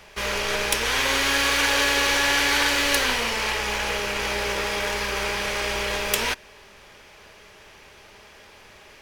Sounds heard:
domestic sounds and home sounds